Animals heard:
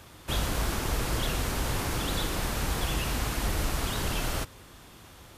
Red-eyed Vireo